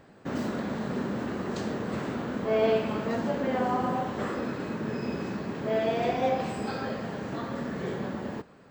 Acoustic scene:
subway station